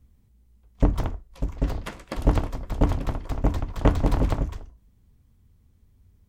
Frantically rattling a locked door. I used it when a character realized they were trapped and locked in a house.
door, frantic, knob, lock, locked, panic, rattle, rattling